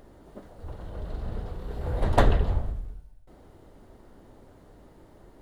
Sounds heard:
subway and metro and underground, rail transport, vehicle